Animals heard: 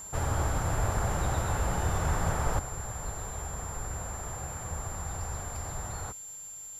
American Goldfinch